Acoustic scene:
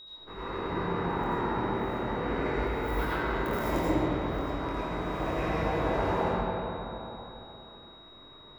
residential area